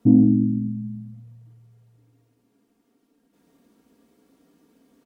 Shaman Hand Frame Drum 05
Shaman Hand Frame Drum
Studio Recording
Rode NT1000
AKG C1000s
Clock Audio C 009E-RF Boundary Microphone
Reaper DAW
hand, shamanic, shaman, drum